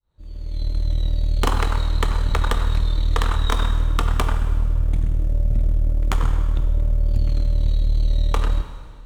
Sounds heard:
fireworks, explosion